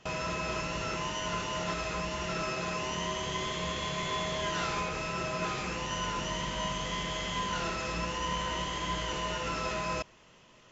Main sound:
pump